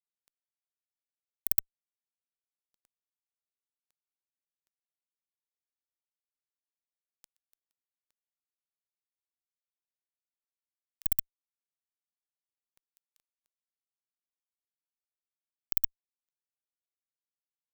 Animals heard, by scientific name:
Poecilimon deplanatus